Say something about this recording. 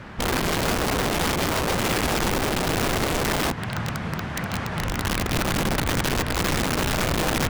Synthetic Thunderstorm
A thunderstorm, synthesized in Ableton using basic subtractive synthesis and sample manipulation.
Ableton, rain, rainstorm, storm, synthesis, thunder, thunder-storm, thunderstorm